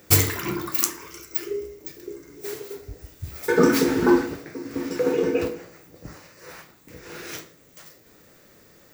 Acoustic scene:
restroom